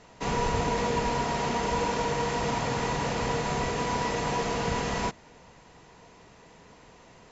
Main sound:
fan